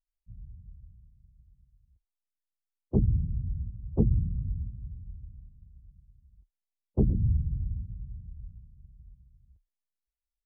Synthesized sound of distant explosions.